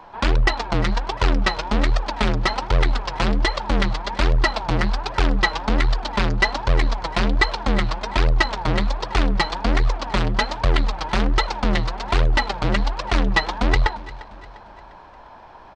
Nero Loop 4 - 120bpm
Loop, 120bpm, Percussion, Nero, Distorted